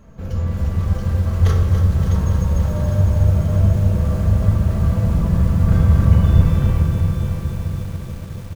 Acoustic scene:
car